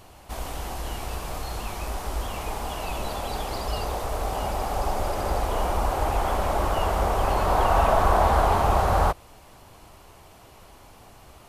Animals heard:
American Robin, Dark-eyed Junco, Townsend's Solitaire, Yellow-rumped Warbler